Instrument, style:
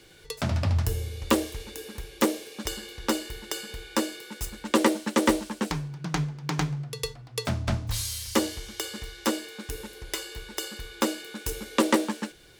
drum kit, rock